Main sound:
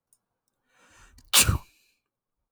sneeze